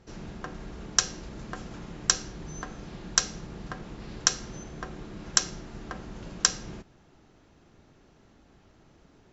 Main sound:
valve